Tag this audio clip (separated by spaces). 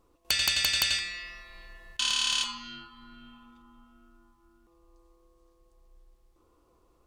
fragments lumps music movie melody bits toolbox